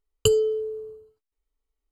SanzAnais 69 A3 bz clo flt
a sanza (or kalimba) multisampled with tiny metallic pieces that produce buzzs